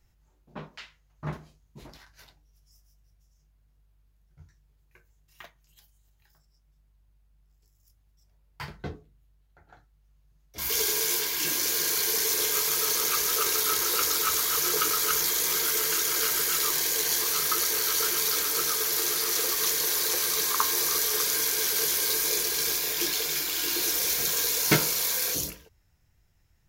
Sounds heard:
door open close, footsteps, running water